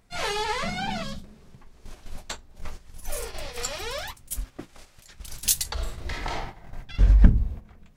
open front door close creak
Here I enter a house, so you here the lock and keys. Then creaking. Of course the environment sound changes dramatically when you go inside.
Recorded with Sound Devices 722 HD recorder and a Sennheiser MKH-415T Shotgun microphone
door, front, squeak